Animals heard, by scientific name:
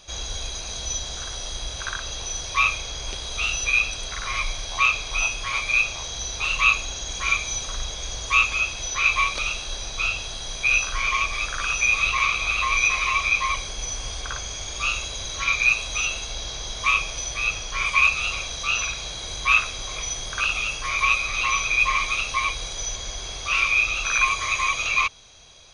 Boana albomarginata, Phyllomedusa distincta